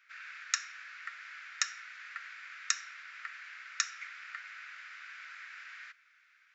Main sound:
valve